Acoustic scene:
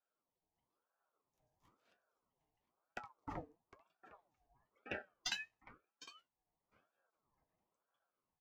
kitchen